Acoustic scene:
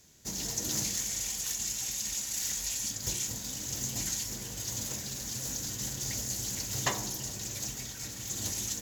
kitchen